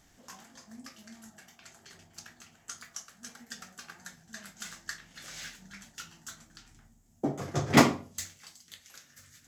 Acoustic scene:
restroom